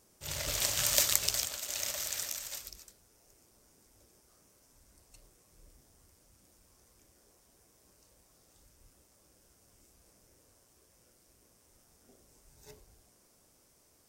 This is a recording feet walking through dry leaves in the fall.